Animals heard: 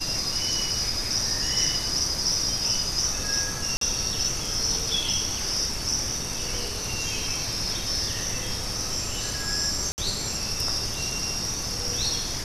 Black-billed Thrush, Bluish-fronted Jacamar, Boat-billed Flycatcher, Striped Cuckoo, Undulated Tinamou